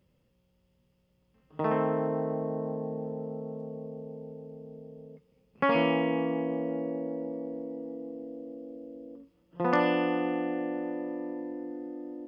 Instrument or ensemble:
electric guitar